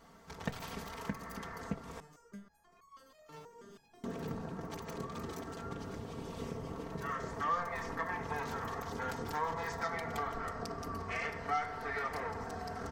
200213 Escola Projecte Ciutat del Futur
20-02-13 Escola Projecte
History of an action that occurs in a future city. Foot step sounds surrounded by future city sounds like motors and propellants. Starts to rain. The rain increases and the footsteps accelerate until the character arrives home and a robotic voice says welcome home.
ciutat, MTG, city, Phonos, futur, future